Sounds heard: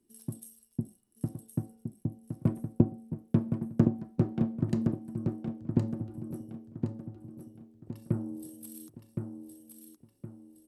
tambourine, percussion, musical instrument, music